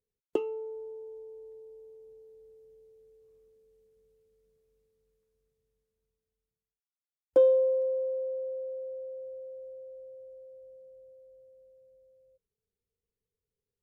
Steel tongue drum 9 samples